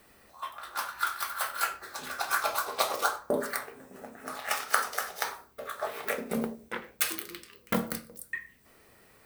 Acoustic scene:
restroom